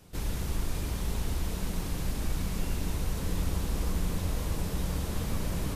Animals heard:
Hermit Thrush, Red Crossbill